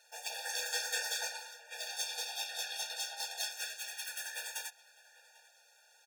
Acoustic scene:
restroom